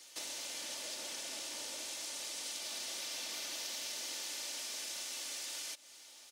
field recording of a desert beach in Britanny, France, big waves.
waves, vagues, sea-shore, britanny, plage, sea, beach, atlantic, mer